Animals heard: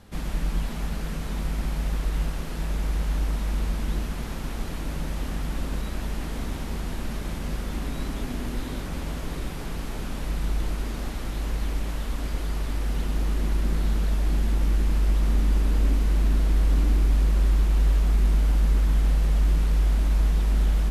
Eurasian Skylark, Warbling White-eye